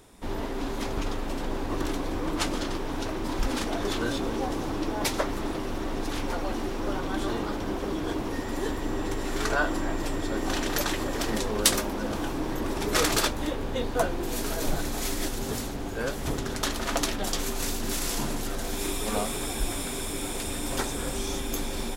On the way home, I made a few recordings. In this one you can hear normal train sounds: people getting on and off, talking to each other, putting their bags on the rails, shuffling in their seats etc. Mono.